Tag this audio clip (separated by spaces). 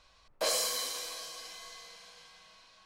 Pop recording Elementary sampling